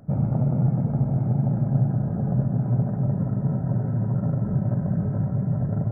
low revers reverbs
low, noise